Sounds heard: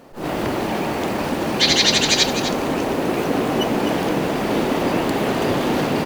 bird, wild animals, animal